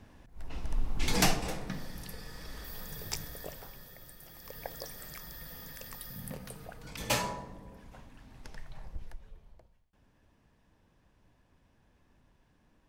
This sound is produced when we use the water pump of the library and drink water. This sound was recorded in the library of UPF in a silent environment and the recorder was near to the source.
campus-upf, drink, pump, UPF-CS13